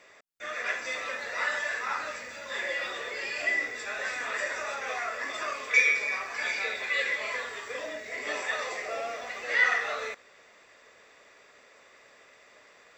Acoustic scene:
crowded indoor